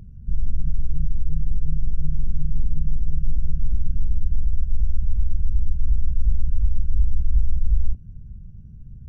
Hi all, here is a easier-to-handle version of M/S Emma Maersk' machine room. Enjoy.